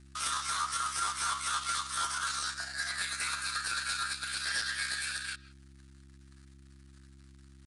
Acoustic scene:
restroom